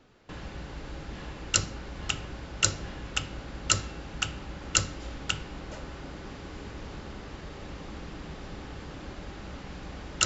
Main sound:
valve